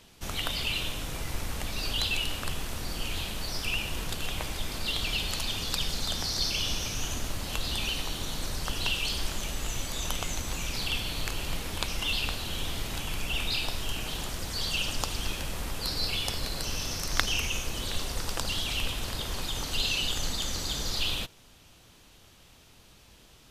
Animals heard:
Black-and-white Warbler, Black-throated Blue Warbler, Ovenbird, Red-eyed Vireo, Tennessee Warbler